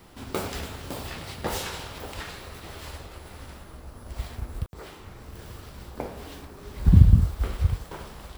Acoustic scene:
elevator